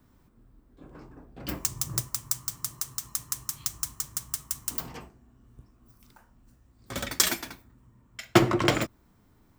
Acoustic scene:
kitchen